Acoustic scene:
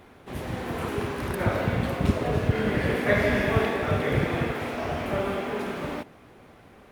subway station